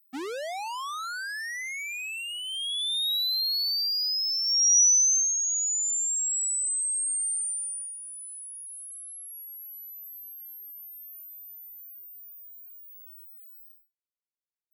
Square sweep (no alias) 1 Hz to 18 kHz
Square waveform. 1 to 18,000 Hz sweep
square, sweep, waveform